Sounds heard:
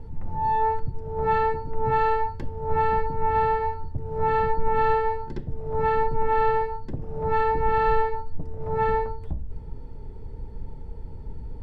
organ, keyboard (musical), musical instrument, music